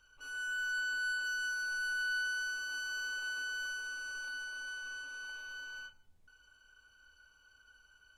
violin arco non vib F#5
violin arco non vibrato
non, vibrato, violin